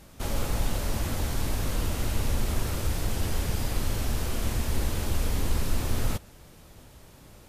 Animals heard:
American Crow, Black-throated Green Warbler